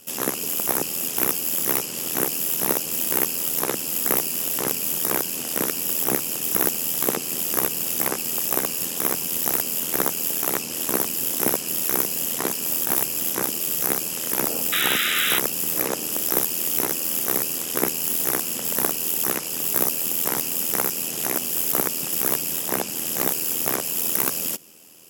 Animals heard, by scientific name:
Metrioptera prenjica